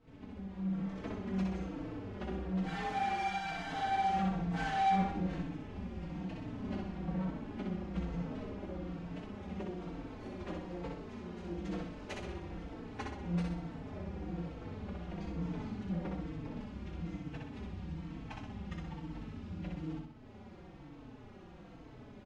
20130503 Little Green Train Sound File LS 50090
The recording presents the sound of a little steam locomotive with a single carriage departing and arriving, blowing the whistle with in the background dogs and voices of Sardinians in the train and on the station. Early May, late afternoon.
Recorded with Olympus LS5.